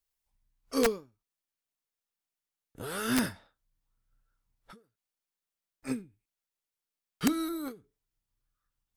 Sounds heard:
human voice